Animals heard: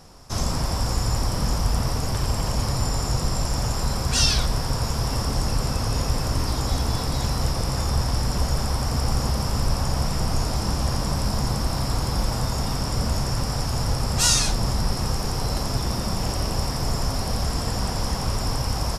Cedar Waxwing, Gray Catbird